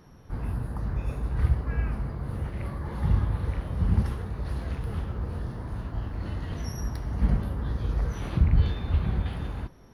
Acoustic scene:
park